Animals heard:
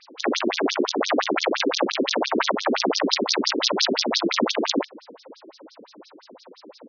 Common Yellowthroat, Red-eyed Vireo